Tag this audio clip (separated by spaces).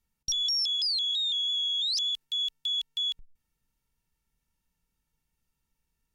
70s science retro fiction effect synth prodigy synthesiser space sci-fi moog